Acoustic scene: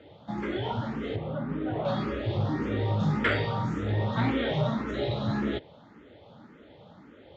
cafe